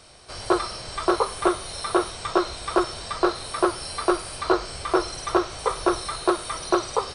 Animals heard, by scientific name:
Boana faber